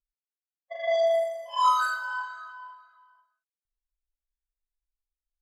BLUE-BRIGHT-BLUE-SPARK-ARP
Tonal, highlighting effects.